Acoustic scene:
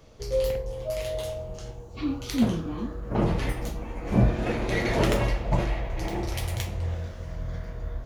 elevator